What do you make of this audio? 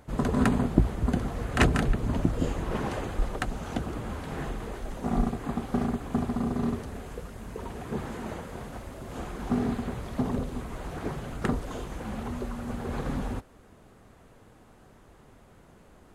Dhow sailing on Indian Ocean. Lamu, Kenya. Wood squeezing. Waves.